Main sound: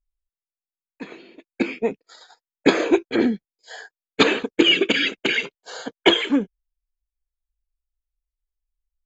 cough